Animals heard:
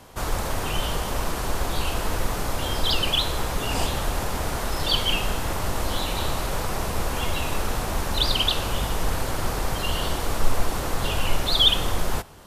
Red-eyed Vireo